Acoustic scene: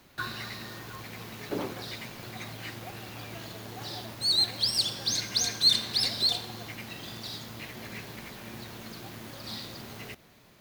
park